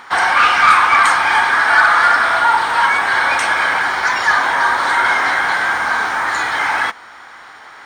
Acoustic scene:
residential area